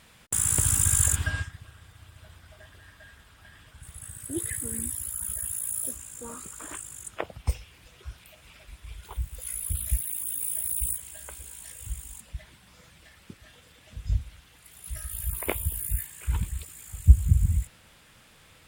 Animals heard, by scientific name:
Tettigonia cantans